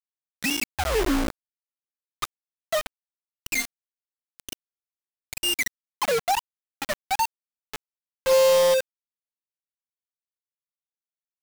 Robot sound fx.
strange, machine, digital, Robot, electronics, noise, electronic, wall-e, sci-fi, mechanical, sound-design, future, fx, weird, artificial